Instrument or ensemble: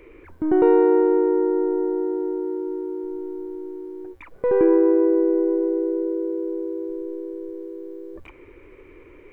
electric guitar